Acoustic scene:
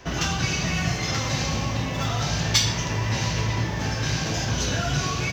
crowded indoor